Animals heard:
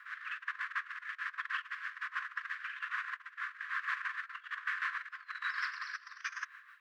Black-throated Blue Warbler, Eastern Wood pewee, Red-eyed Vireo